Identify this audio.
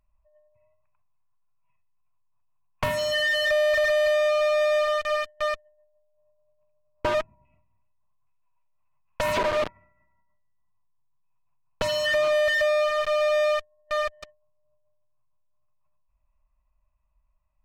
Heavy Steel Pipe 01 Signal Cuts
The file name itself is labeled with the preset I used.
Original Clip > Trash 2.
cinematic, clang, clank, distortion, drop, hit, horror, impact, industrial, metal, metallic, metal-pipe, percussion, ping, resonance, ringing, scary, sci-fi, smash, steel, steel-pipe, strike, sustained